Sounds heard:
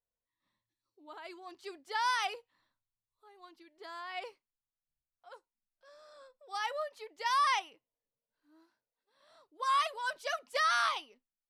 yell, shout, human voice